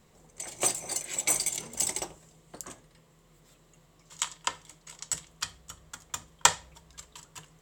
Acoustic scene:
kitchen